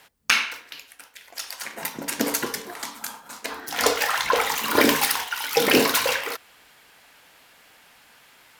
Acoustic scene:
restroom